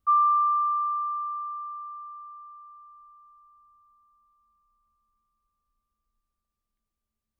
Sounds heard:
mallet percussion, percussion, musical instrument, music